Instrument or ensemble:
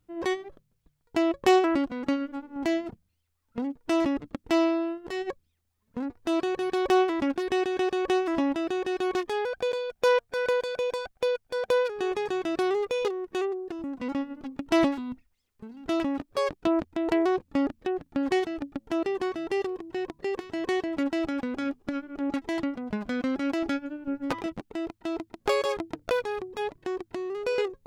acoustic guitar